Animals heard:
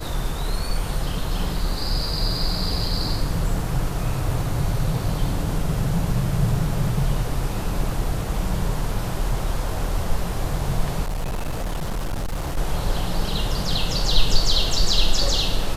Eastern Wood pewee, Golden-crowned Kinglet, Mourning Warbler, Ovenbird, Pine Warbler